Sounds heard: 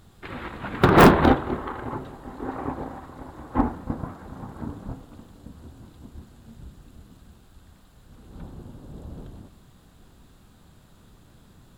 thunder, rain, water, thunderstorm